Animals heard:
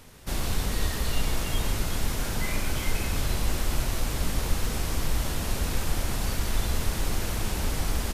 Hermit Thrush, Ovenbird, Swainson's Thrush